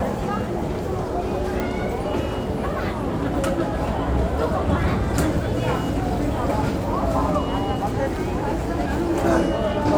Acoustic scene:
crowded indoor